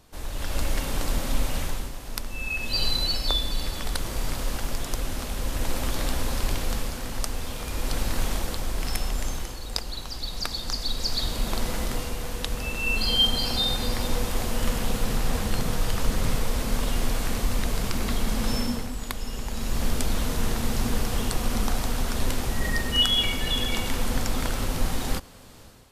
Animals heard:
Hermit Thrush, Ovenbird